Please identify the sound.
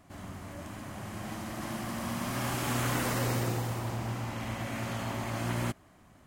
Recording of a road side with light traffic ambiance.
car, ambience, bus, road, cars, street